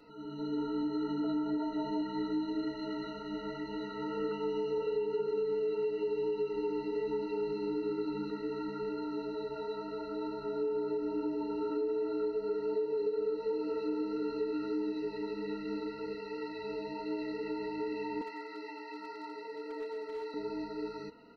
howling terror
a droning, somewhat howling sound